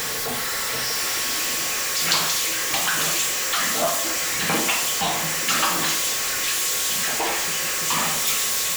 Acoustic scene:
restroom